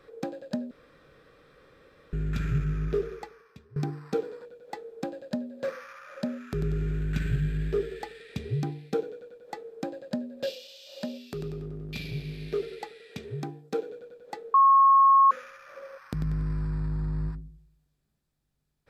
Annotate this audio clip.
Electribe#4LRTT
improvised piece on Electribe SX1
drumcomputer, electribe, impro